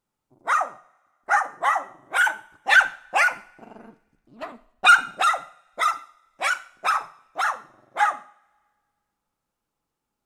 One of our small dogs barking in my home studio--recorded with AKG C391 microphone via digital mixer into Adobe Auditon